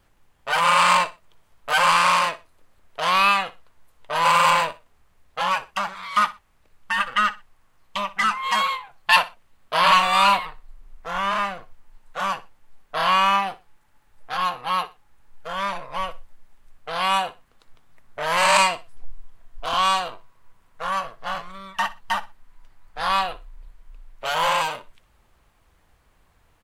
Goose, Korea, Sound
Goose, Korea